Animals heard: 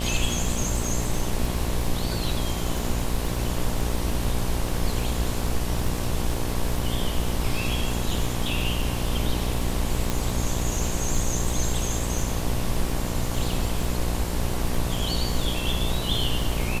Black-and-white Warbler, Eastern Wood pewee, Hairy Woodpecker, Red-eyed Vireo, Scarlet Tanager